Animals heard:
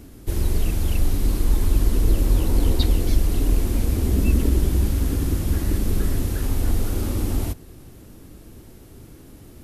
Erckel's Francolin, Eurasian Skylark, Hawaii Amakihi, Japanese Bush Warbler